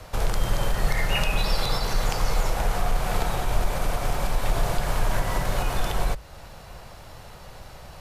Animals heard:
Hermit Thrush, Swainson's Thrush